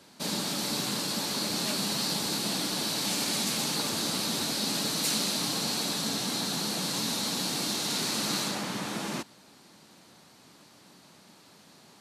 it was recorded as exterior voice in a industrial complex.
industry, work, machinery, worker, machines, industrial